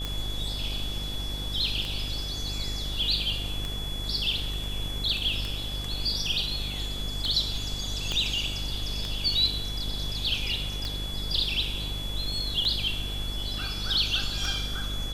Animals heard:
American Crow, Black-and-white Warbler, Blue Jay, Chestnut-sided Warbler, Eastern Wood pewee, Ovenbird, Red-eyed Vireo